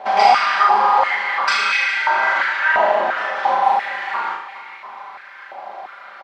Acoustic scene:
cafe